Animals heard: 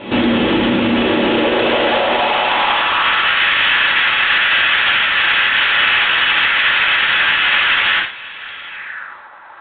Black-throated Green Warbler